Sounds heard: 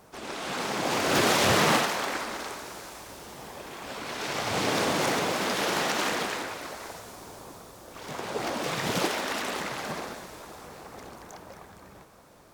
waves and surf, ocean, water